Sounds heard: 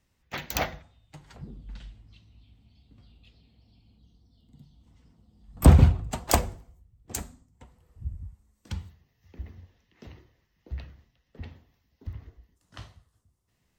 footsteps, window open close